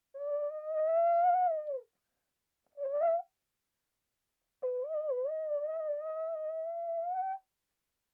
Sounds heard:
brass instrument, musical instrument, music